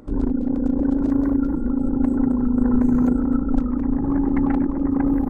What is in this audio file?
One of four somewhat related sounds, somewhat droning, somewhat glitchy. It's late, I hit record, the red light scares me.
ambient, delay, drone, experimental, glitch